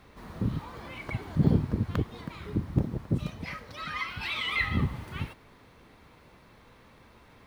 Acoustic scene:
park